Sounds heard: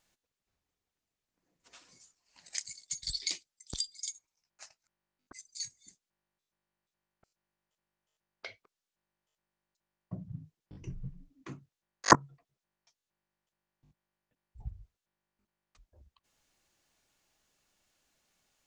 door open close, keychain, light switch